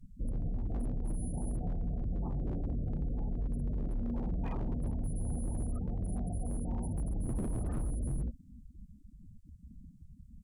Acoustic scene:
elevator